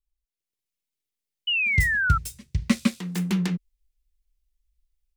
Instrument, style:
drum kit, funk